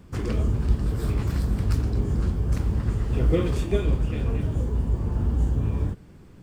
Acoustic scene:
crowded indoor